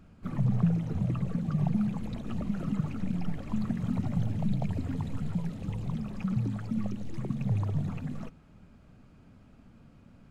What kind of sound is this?
Enjoy my new generation of udnerwater ambiences. Will be happy for any feedback.
Check the full collection here: